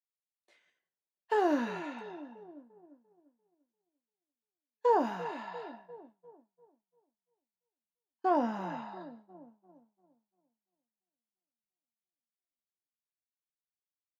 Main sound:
sigh